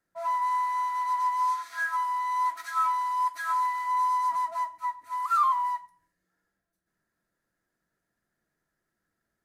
Kaval Play 02
Recording of an improvised play with Macedonian Kaval
Acoustic, Macedonian